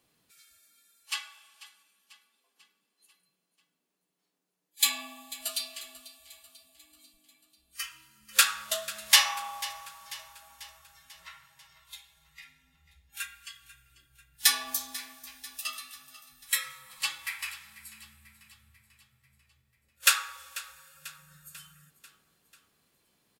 The underside of my car after ending a trip. Different parts are clicking at different rates as they cool. Kind of interesting. Might even be useful for something. Recorded with H4n and its built-in mics.